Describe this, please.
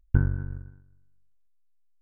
This sound is part of a series and was originally a recorded finger snap.